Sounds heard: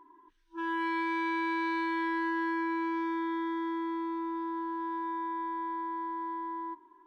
wind instrument and woodwind instrument, musical instrument, music